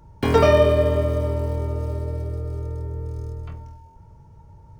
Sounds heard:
piano, keyboard (musical), musical instrument, music